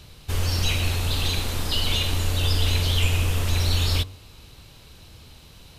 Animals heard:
American Robin, Red-eyed Vireo